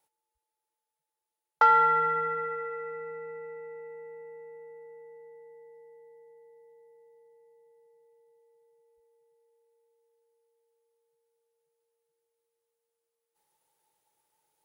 singing bowl
A recording of a singin-bowl using a DIY piezzo mic.
bell, piezzo-mic